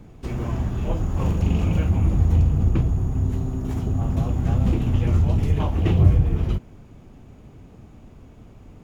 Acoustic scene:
bus